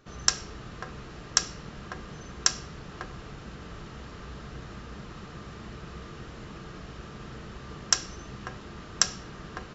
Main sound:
valve